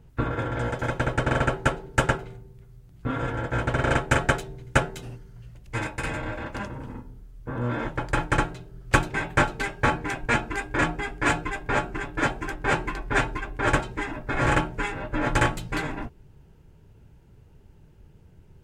Metal bed spring recorded from below the bed with Neumann RSM191, decoded.
Neumann, RSM191, Spring, Metal, Bed